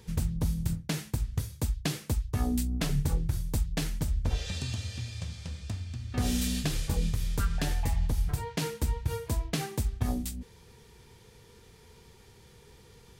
An instrumental piece I made in GarageBand for something called Victors Crypt!
I combined a beat I made on a drum machine with one I made on sampled drums to make it really swing. I added a cocky simple bassline to build more sounds to. Strings, horns and synth sounds were added as well....
Could be useful in anything cool, intro, outro, game, dark, eerie, spooky, creepy, scary, horrific, mysterious, crime-ish, thrilling or whatever comes to mind.